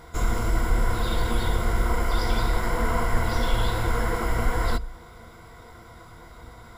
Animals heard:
Red-eyed Vireo